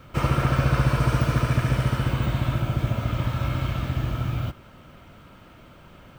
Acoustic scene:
residential area